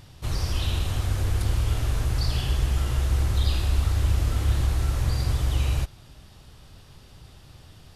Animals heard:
American Crow, Red-eyed Vireo